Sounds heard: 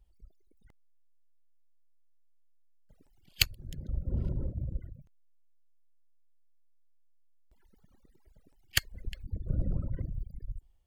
fire